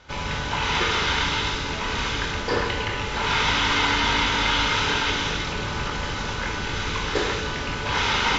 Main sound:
pump